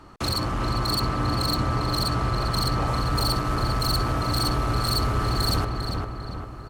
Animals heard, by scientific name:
Gryllus pennsylvanicus